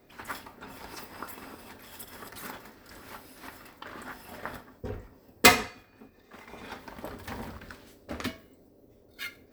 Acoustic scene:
kitchen